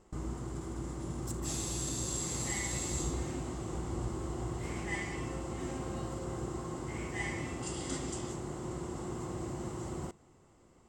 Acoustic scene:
subway